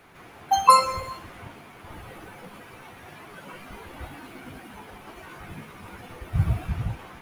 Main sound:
sniff